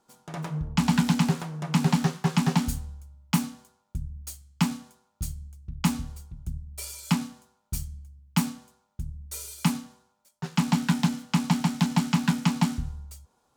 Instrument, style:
drum kit, funk